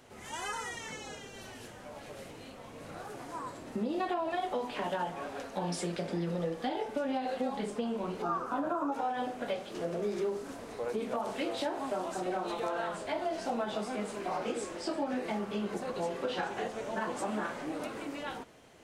20100804.ferry.interior
ambiance in ferry, with people talking and PA system. Olympus LS10 recorder